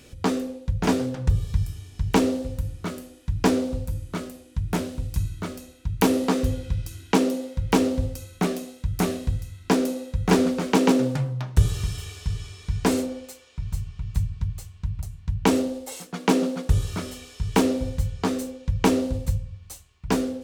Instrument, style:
drum kit, rock